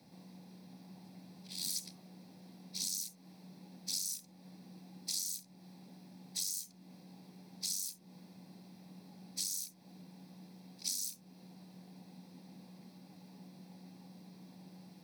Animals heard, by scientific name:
Chorthippus brunneus